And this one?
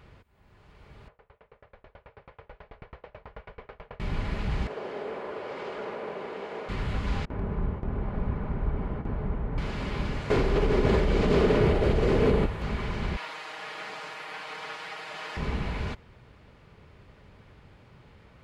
Omnia, flare noise 2
The second recording of the massive flare at the Sasol complexes of Natref refinery and Omnia fertilizer processing unit. You can here the massive flare 30 meters in front of me, the flare burns any toxic gasses witch are released during the production of fertilizer. Recording mode: binaural stereo. Chane used: Sound professionals sp-tfb2 into Zoom H4NPro.
flame, hot, burn, field-recording, rumble, gas, fire, rumbling, flare, industrial, combustion, flames, toxic, burning